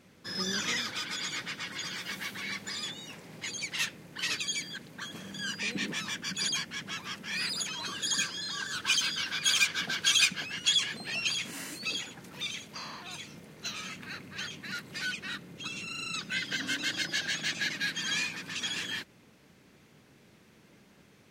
20160302 14.bird.colony
Bird screechings near a colony of Phalacrocorax magellanicus + Sea Lion growling (0:17) + some talk and breaking waves. Recorded near an island on Beagle Channel near Ushuaia (Tierra del Fuego, Argentina) using Soundman OKM capsules into FEL Microphone Amplifier BMA2, PCM-M10 recorder.